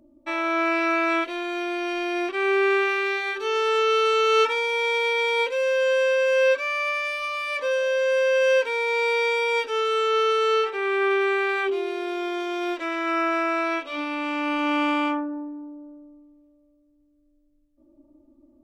Violin - D natural minor
Part of the Good-sounds dataset of monophonic instrumental sounds.
instrument::violin
note::D
good-sounds-id::6328
mode::natural minor
Dnatural, good-sounds, minor, neumann-U87, scale, violin